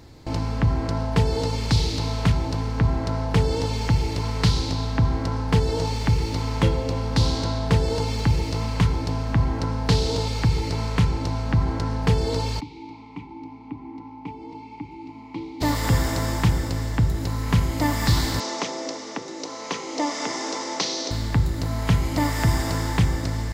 "Level2" Track loop
Synths:Ableton live,Slenth1,Bizune.